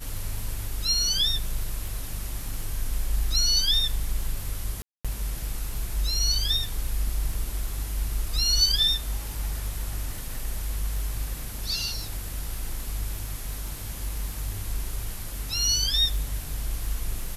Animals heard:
Hawaii Amakihi